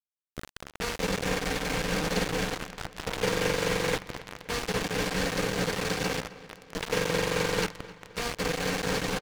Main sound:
slide rail